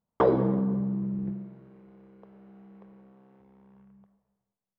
Sample07 (acid-B- 8)
Acid one-shot created by remixing the sounds of
tb, one-shot, 303, synth, acid